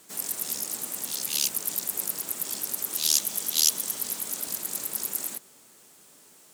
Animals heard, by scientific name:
Arcyptera fusca